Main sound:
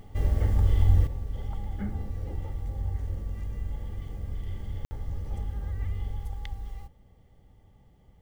mosquito